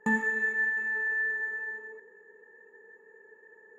windows-like physical modeled alert sound original II [Oneshot] {Render as Loop}
UI sound effect. On an ongoing basis more will be added here
And I'll batch upload here every so often.